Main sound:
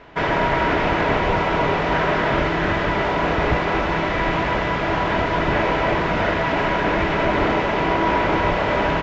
fan